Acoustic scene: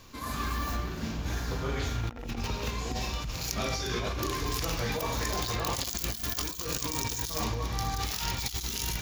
restaurant